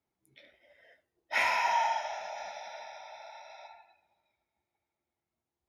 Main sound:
sigh